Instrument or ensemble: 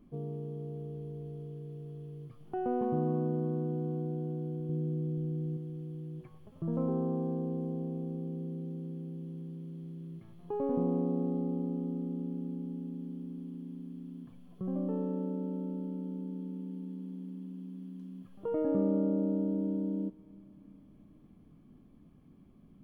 electric guitar